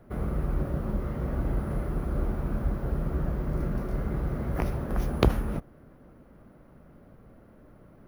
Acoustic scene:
elevator